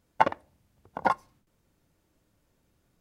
Opening a small lacquered Japanese box. (Recorder: Zoom H2.)
box, object, recording, unprocessed